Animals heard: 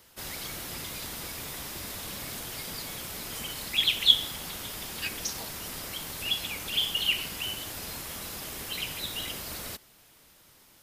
Common Bulbul